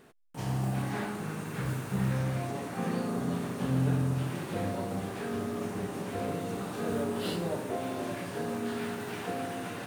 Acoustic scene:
cafe